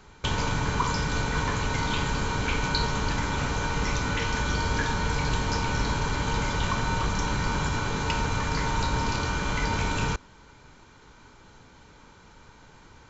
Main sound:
pump